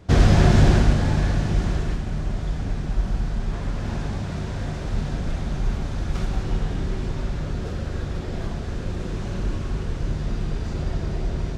Borough Market - City of London Sound 2
Recorded in Borough Market on the road
in the background is the sound of the street cleaner
there are also the sounds of motorbikes, chattering, and people taking pictures.
ambiance, ambience, ambient, atmosphere, background, background-sound, bin, city, cleaner, general-noise, london, soundscape